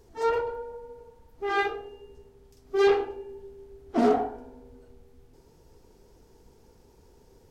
Metal Rub 3
Rubbing a wet nickel grate in my shower, recorded with a Zoom H2 using the internal mics.
resonant, nickel, rub, metal